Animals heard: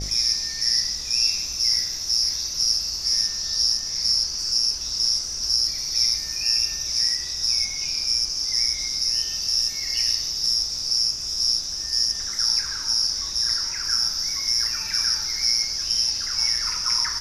Gray Antbird, Hauxwell's Thrush, Thrush-like Wren, unidentified bird